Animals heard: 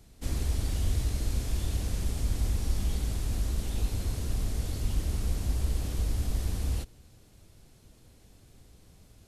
Eastern Wood-Pewee, Red-eyed Vireo